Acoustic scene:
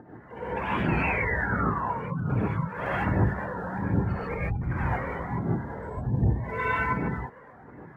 residential area